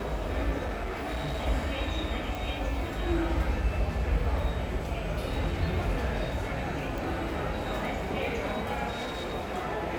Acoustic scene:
subway station